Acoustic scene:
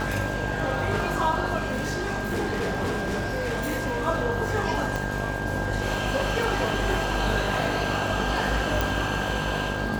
cafe